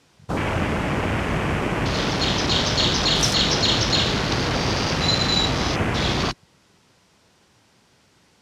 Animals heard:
Black-throated Green Warbler, Ovenbird